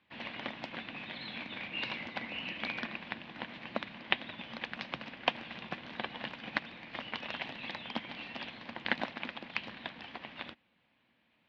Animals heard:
Hawaii Akepa, Red-billed Leiothrix